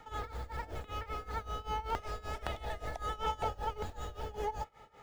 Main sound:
mosquito